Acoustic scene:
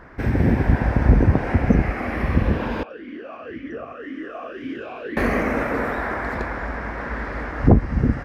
street